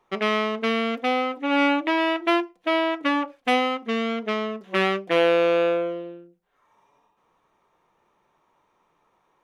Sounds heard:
wind instrument and woodwind instrument, musical instrument, music